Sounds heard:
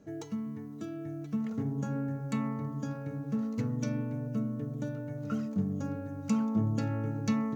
acoustic guitar, guitar, plucked string instrument, musical instrument, music